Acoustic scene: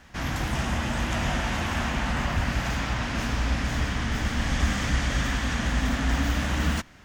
elevator